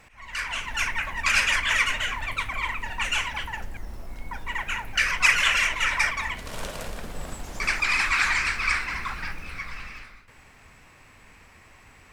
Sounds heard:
bird vocalization and bird call and bird song, crow, bird, wild animals, animal